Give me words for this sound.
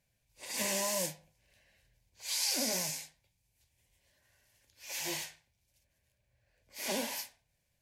This sound was recorded by the use of a Tascam. It is a person blowing their nose into a tissue. There's a variety of choices to choose from.
blow, ill, blowing, flu, sick, nose, OWI, cold